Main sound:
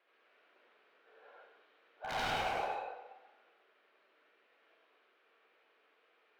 sigh